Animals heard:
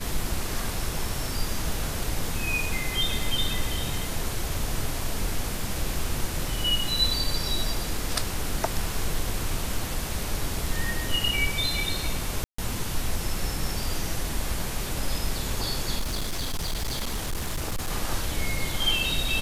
Black-throated Green Warbler, Hermit Thrush, Ovenbird